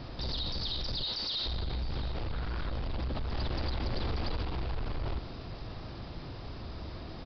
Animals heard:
Ovenbird